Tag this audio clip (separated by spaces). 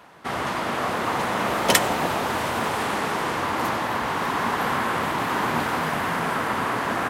American traffic ambiance background background-sound ambience atmospheric city urban restaurant soundscape street ambient atmo seating field-recording a Inside area from white-noise people atmosphere general-noise fast-food walla atmos